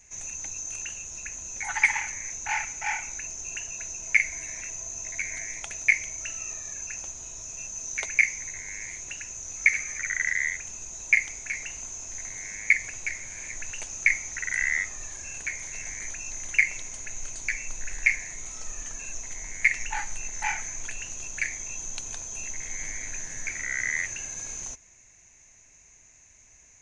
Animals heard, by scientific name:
Boana raniceps, Leptodactylus podicipinus, Physalaemus albonotatus, Pithecopus azureus, Scinax fuscovarius